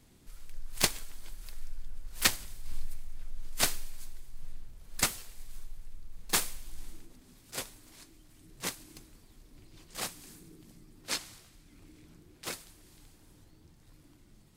A field recording of someone sickling wheat field. Little background noise at the end. Recorded with a microphone neumann KMR81 through SQN4S mixer on a Fostex PD4